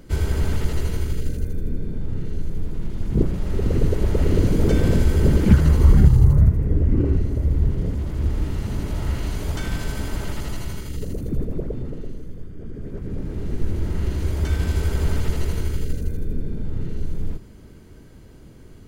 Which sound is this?
a sound from underwater depths? a submarine? a metallic object hitting a sea-rock? this is an excerpt from experiment in modeling underwater sound environment and underwater listening experience. no recordings were used here. main sound generators for the underwater effect were frequency-modulated sinewaves with carefully tuned amplitude envelopes. these went through a fluctuating reverb effect and a custom-designed FFT-based filter. the repetitive metallic sound on top is basically whitenoise through a bank of bandpass filters, with some varying feedback leakage, delay and some other tweakings.
artificial-space, competition, effect, sound-design, synthesis, water